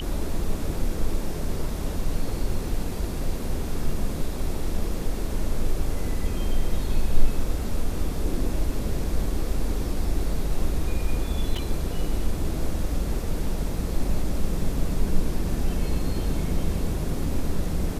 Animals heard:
Black-throated Green Warbler, Hermit Thrush